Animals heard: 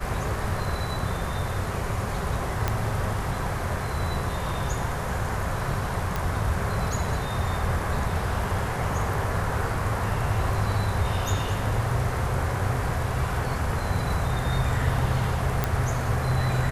Black-capped Chickadee, Northern Cardinal